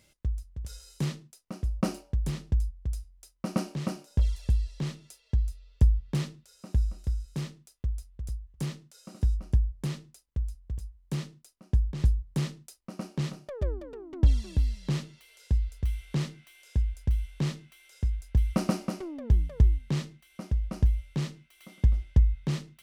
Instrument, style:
drum kit, rock